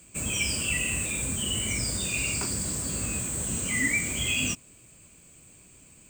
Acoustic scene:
park